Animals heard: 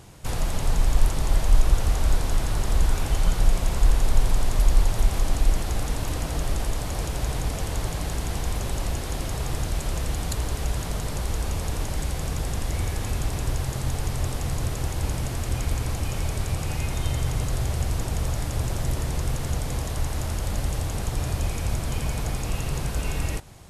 American Robin, Wood Thrush